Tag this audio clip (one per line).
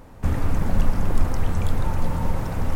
stream
Water
water-fall